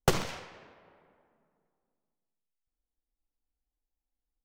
gun lee enfield 303 rifle clean shot
303, enfield, fire, gun, lee, rifle, shot